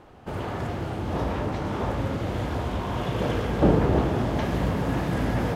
Recording at the Spui in Amsterdam